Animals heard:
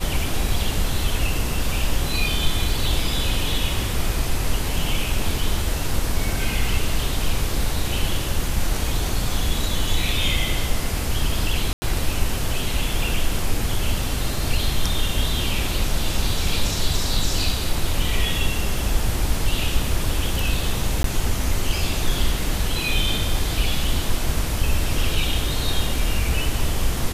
Black-and-white Warbler, Ovenbird, Red-eyed Vireo, Veery, Wood Thrush